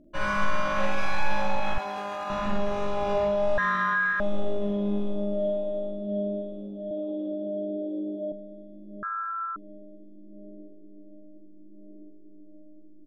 experimental 8 bit audio research 2
Old experiments using a simple 8 bit VST controlled by a midi keyboard. Recorded in real time by messing around with my effects rack in my DAW, changing effect orders on the fly, disabling and enabling things etc. Very fun stuff :D